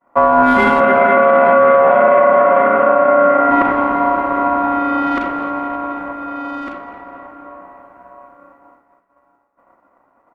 Unknown Origin
Ambient, Atmosphere, Spacey